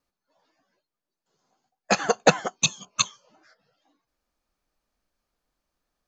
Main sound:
cough